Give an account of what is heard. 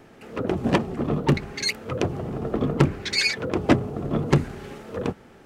New car windshield wiping sounds. With some water cleaning spray. Squeaky.
Recorded with Edirol R-1 & Sennheiser ME66.